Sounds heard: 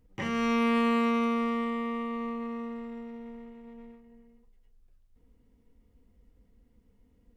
bowed string instrument, musical instrument, music